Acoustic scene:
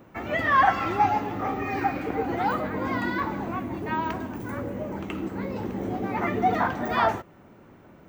residential area